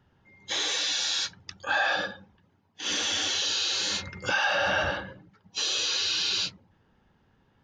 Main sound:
sniff